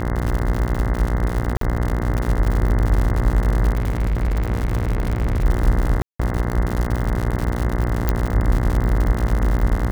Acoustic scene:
car